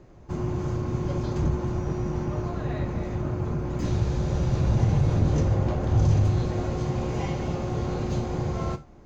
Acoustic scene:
subway